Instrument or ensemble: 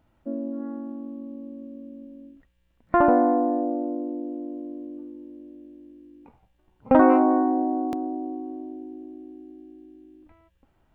electric guitar